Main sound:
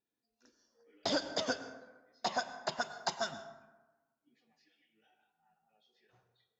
cough